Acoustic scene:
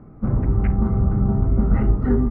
car